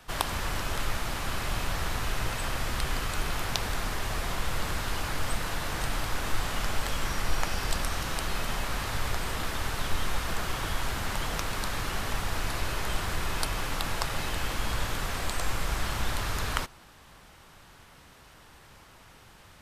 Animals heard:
Black-throated Green Warbler, Ovenbird, Red-breasted Nuthatch